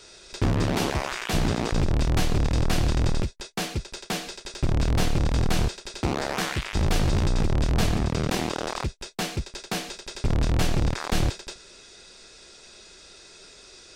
drilla Rendered
sample of bass